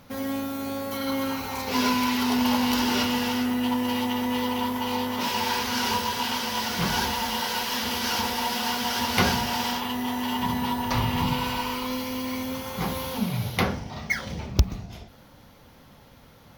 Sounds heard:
coffee machine